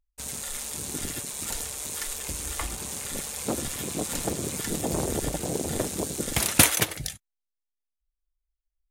High Speed Wall Crash OS
Mountain-Bike Wall Crash
Mountain-Bike, Wall, Crash